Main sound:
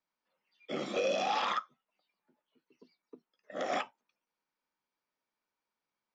throat clearing